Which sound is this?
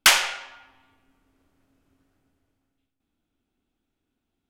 This is a concrete hallway/cellar in the building that i live in =)
It's a loud one!